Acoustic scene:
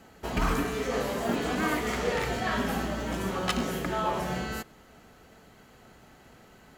cafe